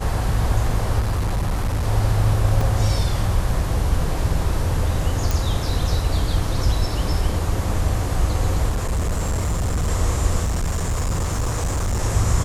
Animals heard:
American Goldfinch, Gray Catbird